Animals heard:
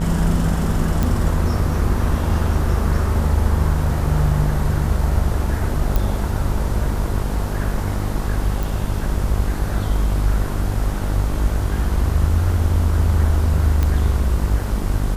Blue-headed Vireo, Red Squirrel, Red-winged Blackbird